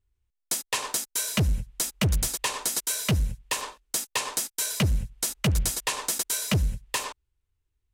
Loop A01a - Drums
A drum loop at 70 bpm with kick, snare, and three hats. Kick and snare made in FL Studio 11, sequenced in FL Studio 11.